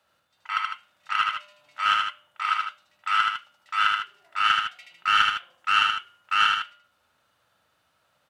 Florida Treefrog, Close, In Air Vent, 01
Audio of a Floridean treefrog that managed to find its way inside a metal air conditioning vent and began croaking an operatic aria for several hours.
An example of how you might credit is by putting this in the description/credits:
The sound was recorded using a "Zoom H6 (XY) recorder" on 2nd August 2018.
frog, croaking, florida